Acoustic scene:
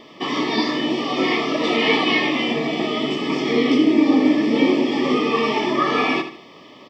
park